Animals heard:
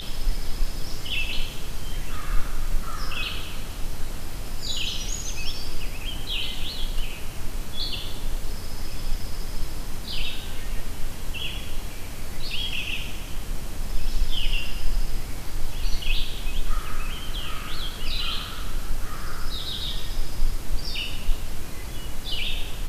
American Crow, Brown Creeper, Pine Warbler, Red-eyed Vireo, Scarlet Tanager, Wood Thrush